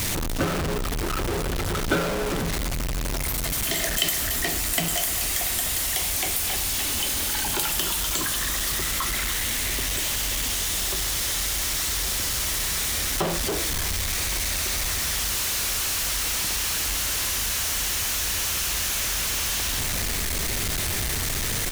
Pouring Nalu in a glass with ice